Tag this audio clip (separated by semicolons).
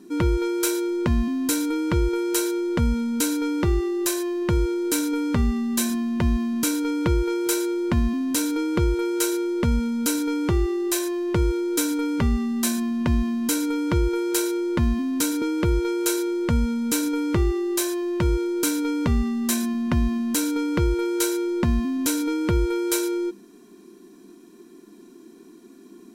cheap; flash; game; games; gra; looping; music; muzyka; tune